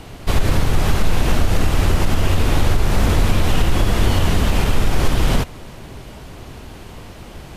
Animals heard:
Red-eyed Vireo